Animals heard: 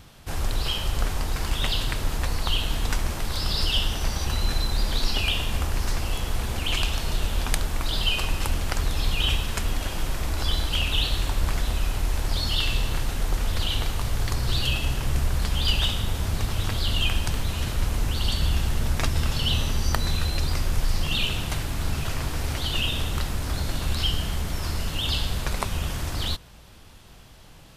Black-throated Green Warbler, Red-eyed Vireo